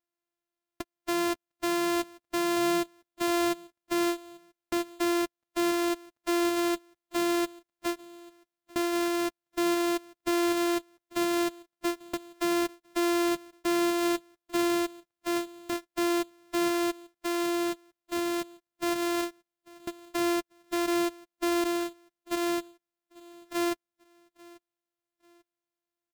Third Bird Synth 03
Alien birds warbling.